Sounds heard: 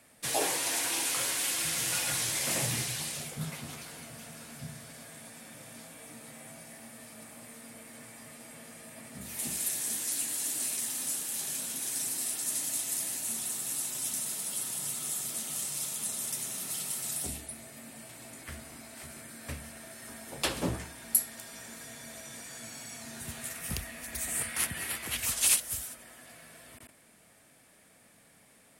footsteps, running water, toilet flushing, window open close